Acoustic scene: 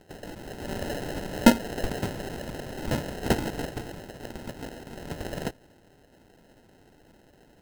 kitchen